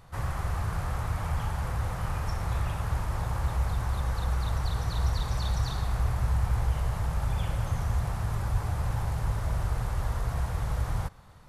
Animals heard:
Gray Catbird, Ovenbird